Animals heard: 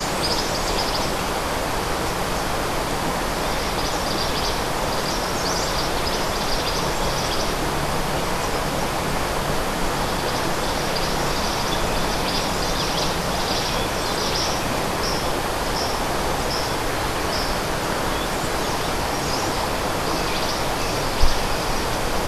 Cabanis's Wren